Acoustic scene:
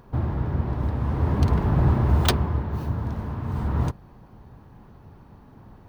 car